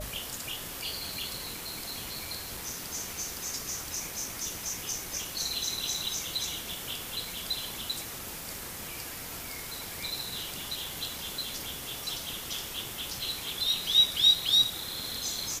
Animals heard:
Black-collared Apalis, Gray Apalis